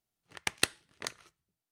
Tacker sound
A tacker in an office